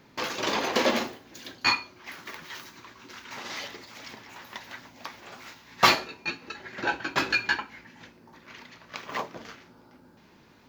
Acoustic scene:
kitchen